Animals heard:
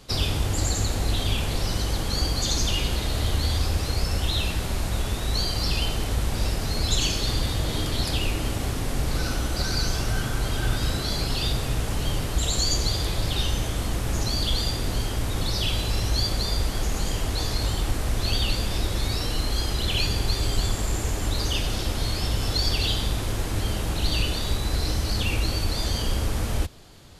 American Crow, American Goldfinch, Black-capped Chickadee, Eastern Wood-Pewee, Red-eyed Vireo